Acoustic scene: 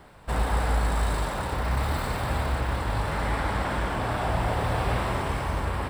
street